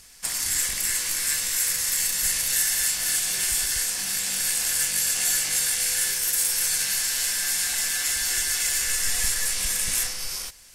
Man grinding with little hand grinder in my backyard.
Recorded with tascam dr-07 A/B from balcony (cca 7 meters high)
metal, industry, tools